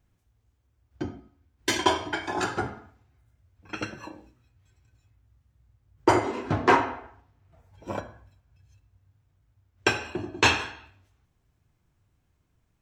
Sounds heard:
cutlery dishes